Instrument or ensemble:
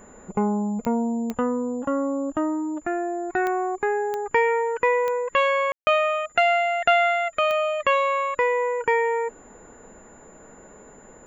electric guitar